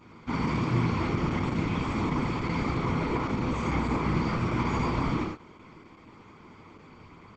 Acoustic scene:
subway